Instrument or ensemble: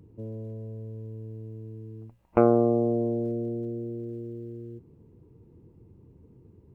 electric guitar